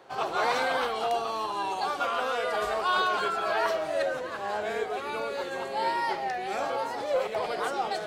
Brouhaha bistrot français / Hubbub French bar
Rires - discussions bruyantes - phrases en français
Laughter - noisy discussions - sentences in french
Enregistré avec un zoom H2, il ne s'agit pas vraiment d'un bar mais d'une dizaine de comédiens. Registered with a zoom H2, it is not really real people in a bar but about ten comedians.